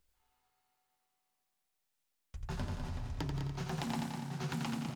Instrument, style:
drum kit, pop